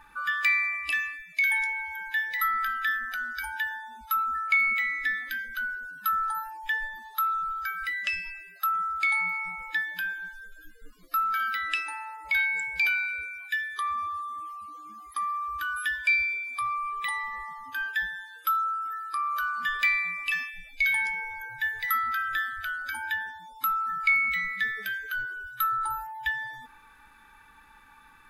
my music box
I'm surprised I never uploaded this, I recorded it like a year ago. anyway, this is from a rather old, second hand music box that is missing the ballerina. I'm not sure what tune it is, so if anyone knows, tell me.
music, box, tune